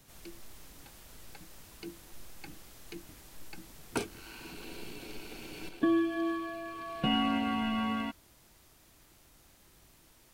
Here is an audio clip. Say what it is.
Old wall clock
Old English wall clock beats 5 o'clock with brass hammers on steel strings